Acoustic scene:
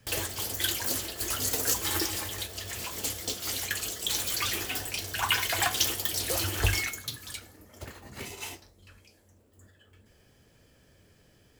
kitchen